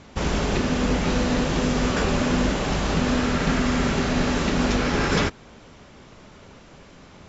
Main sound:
slide rail